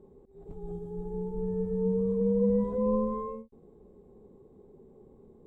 A sci fi spaceship speeding up.
Recording Credit (Last Name): Frontera